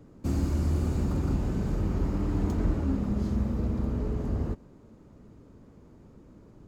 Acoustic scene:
bus